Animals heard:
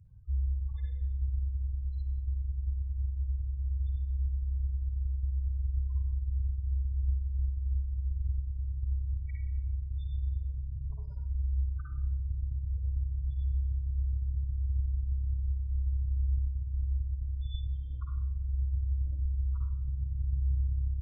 Black-capped Chickadee